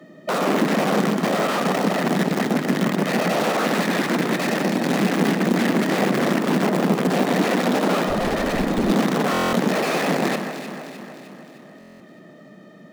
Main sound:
mosquito